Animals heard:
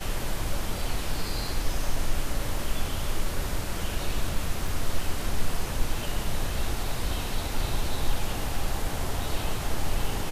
Black-throated Blue Warbler, Ovenbird, Red-eyed Vireo